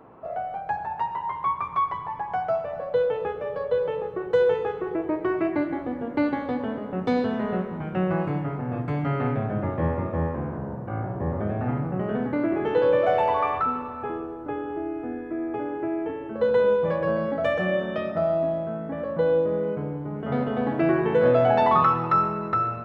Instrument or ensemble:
solo piano